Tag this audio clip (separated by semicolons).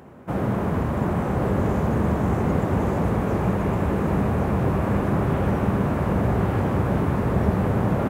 barcelona; field-recording; exterior; port; ambience; atmosphere; ambiance